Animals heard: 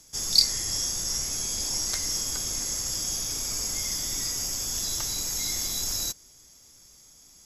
Hauxwell's Thrush